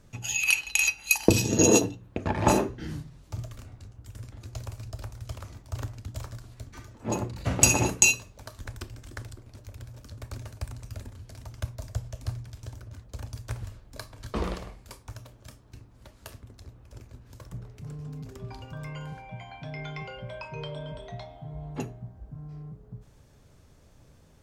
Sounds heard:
cutlery dishes, keyboard typing, phone ringing